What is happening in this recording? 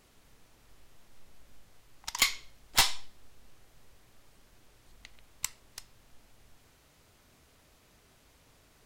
Gun safety check and loading
CZ 75 SP-01 Shadow
gun, pistol, rifle